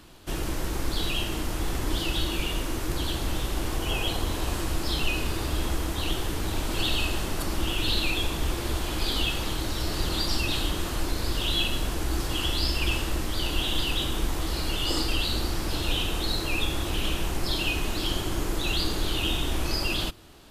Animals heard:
Red-eyed Vireo